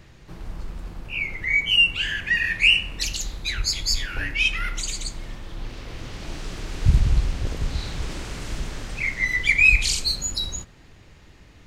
Binaural recording of bird song in an English garden. Homemade Panasonic mic to minidisc.